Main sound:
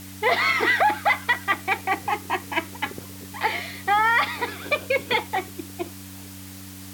laughter